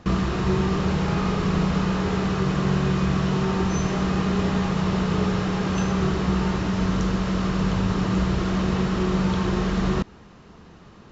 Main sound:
pump